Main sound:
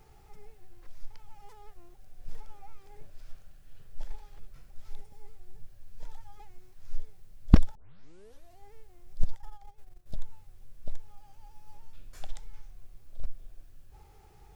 mosquito